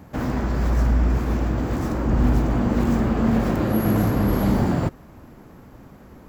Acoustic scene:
street